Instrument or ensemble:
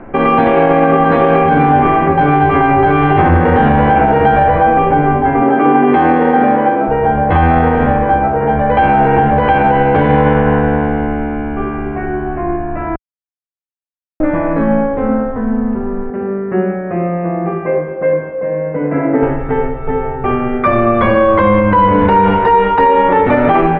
solo piano